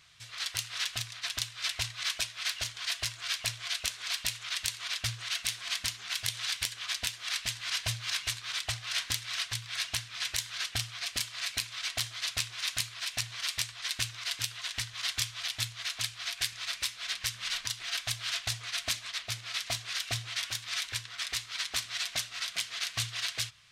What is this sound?
Very large Yoruba Shekere recorded with AKG C414 (Cardioid) with Fredenstein preamp and a little compression.
Africa, Beads, Cowrie-shells, Gourd, large-shekere, London, Nigeria, Shaker